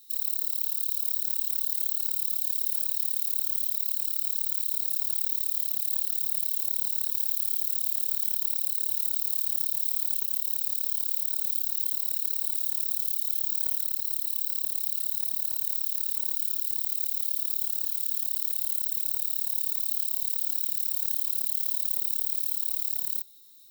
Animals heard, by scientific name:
Anelytra tristellata